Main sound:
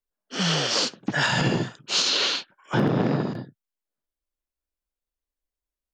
sniff